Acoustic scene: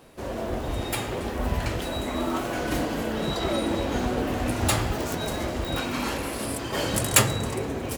subway station